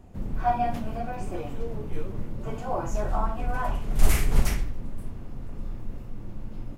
0074 Metro three stations
Metro trip. Metro information and music next station, Seongsu, Tukseom and Hanyang Univ., and transfer. People talk.
20120116
chinese, door, metro, field-recording, korean, english, alarm, voice, korea, seoul